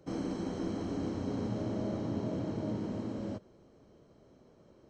Meditate Calm Scape
Amb, Strange, Ambient, Calm, Cinematic, Meditate, Wind, Scape, Scary, Drone, Sci-Fi, Movie, Environment, Spooky, Atmosphere, Relax, Sound-Design, Creepy, Ambience, Ambiance, Chill, Fantasy, Sound, Horror, Eerie